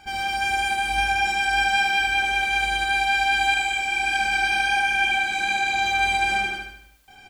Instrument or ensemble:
cello